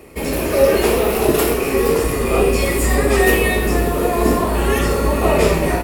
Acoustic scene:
cafe